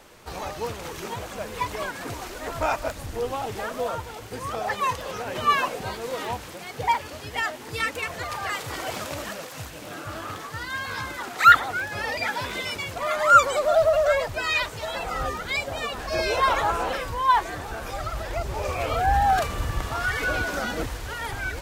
Omsk Victory park 8
Athmosphere in the Victory park, Russia, Omsk. Deep in the park, lake. People bath. Hear cries of joy, gurgling, water splashes. Obscene vocabulary.
XY-stereo.
Omsk, Russia, athmosphere, gurgling, joy-cries, lake, noise, obscene-vocabulary, victory-park, voices, water, water-splashes